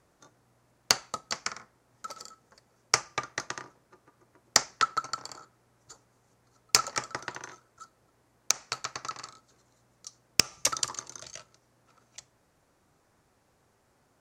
Shotgun shell ejection
used shotgun shells falling onto a hard surface.
I recorded this sound myself using the mic on my computer and some empty shotgun shells I found by simply dropping them on the floor.
action, casing, ejection, fire, shell, shotgun, war